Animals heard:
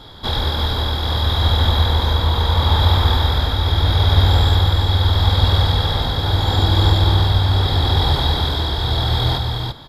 Cedar Waxwing